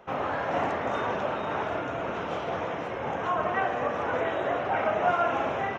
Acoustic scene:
subway station